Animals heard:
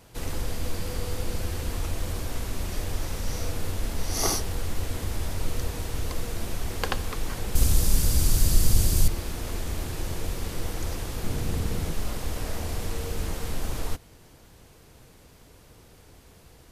Dark-eyed Junco